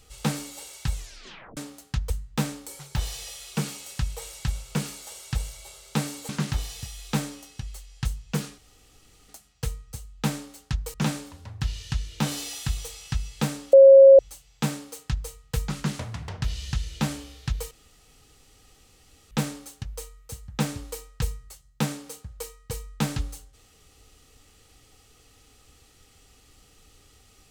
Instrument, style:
drum kit, rock